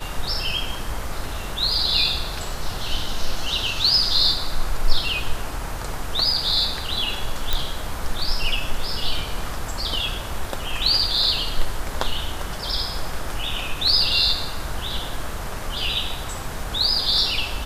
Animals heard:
American Robin, Eastern Phoebe, Ovenbird, Red-eyed Vireo